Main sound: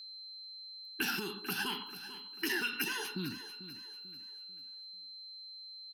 cough